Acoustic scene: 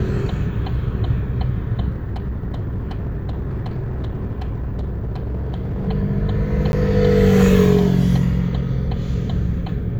car